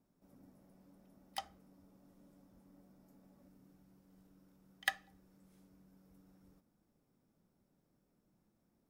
Me turning a light switch on and off.
flick, lightswitch, toggle, electric, button, electricity, off, electrical, light, switching, click, light-switch, switched, flip, push, switch, switches, mechanical, lights